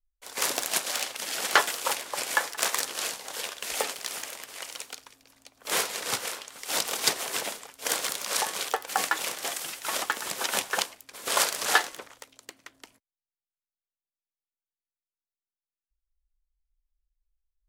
Trash sorting small
sorting through a trash can
clang, garbage, sorting, Trash, can, small